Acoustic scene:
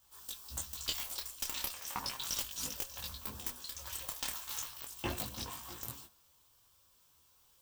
kitchen